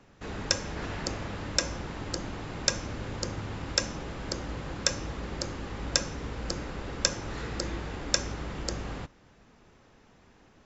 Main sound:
valve